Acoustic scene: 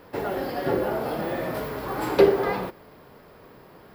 cafe